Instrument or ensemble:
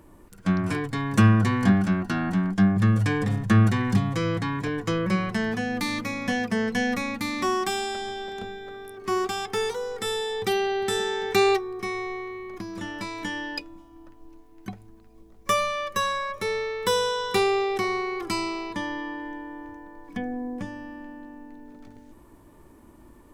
acoustic guitar